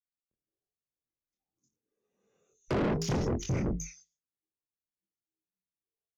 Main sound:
cough